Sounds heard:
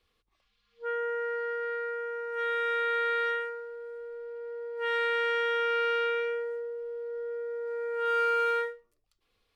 wind instrument and woodwind instrument, musical instrument, music